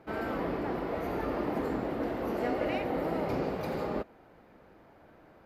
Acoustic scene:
crowded indoor